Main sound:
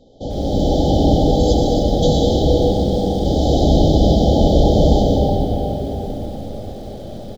slide rail